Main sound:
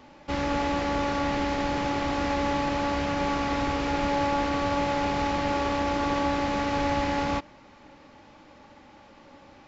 fan